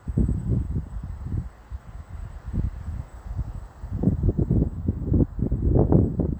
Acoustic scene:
residential area